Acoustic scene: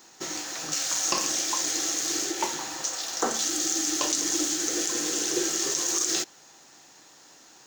restroom